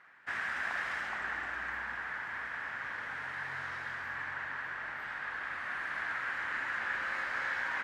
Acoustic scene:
street